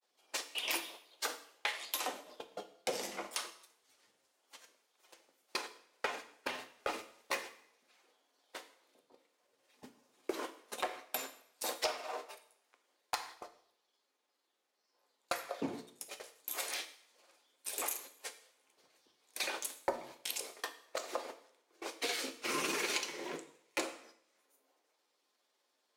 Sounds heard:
door open close, footsteps, keychain, wardrobe drawer open close